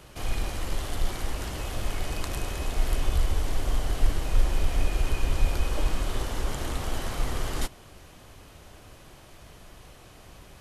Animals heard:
Tufted Titmouse